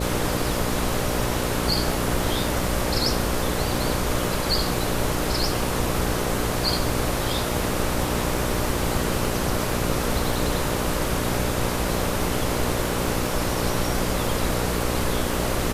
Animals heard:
Dusky Flycatcher